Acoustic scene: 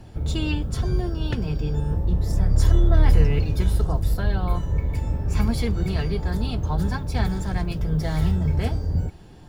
car